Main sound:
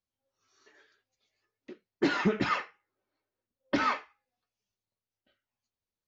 cough